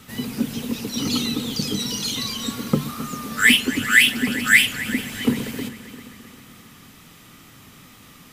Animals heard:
Slate-colored Boubou, White-headed Buffalo-Weaver